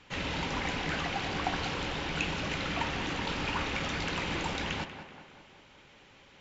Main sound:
pump